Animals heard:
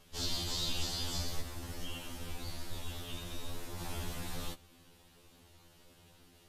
Eastern Wood pewee, Ovenbird, Red-eyed Vireo